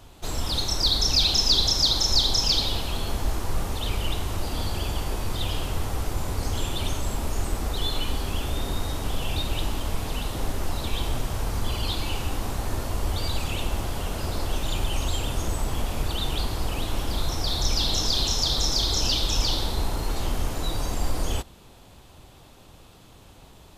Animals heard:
Black-throated Green Warbler, Blackburnian Warbler, Eastern Wood pewee, Ovenbird, Red-eyed Vireo